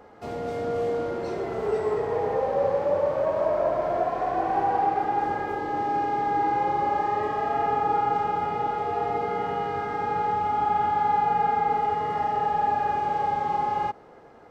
Taipei air raid sirens
Standard bi-annual Taipei air raid drill at 2:00 in the afternoon. All citizens are required to get off the streets & stay indoors until the all-clear signal sounds 30 minutes later.
field-recording, raw